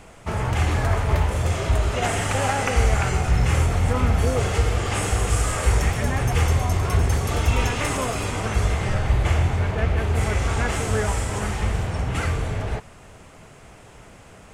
Recorded near home plate in a minor-league ballpark. The home team is at bat. There is lots of chatter in the crowd, you can occasionally hear the "smack!" of the pitched ball hitting the catcher's glove, but there is very little audible that can be related to action on the field until about half way through when the batter hits an RBI and the crowd cheers.
This is followed by more crowd chatter, announcements, and the sound of a batter hitting a fly which is caught for an out.
ambient, baseball, crowd, game, hit, league, minor, out